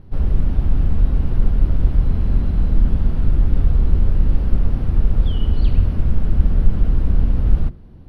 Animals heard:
Blue-headed Vireo, Winter Wren